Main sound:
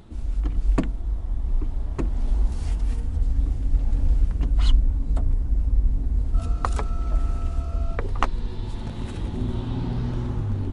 car